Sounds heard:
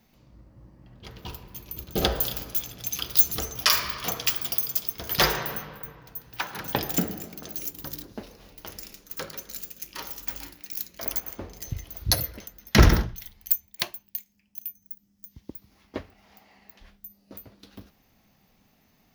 door open close, footsteps, keychain, light switch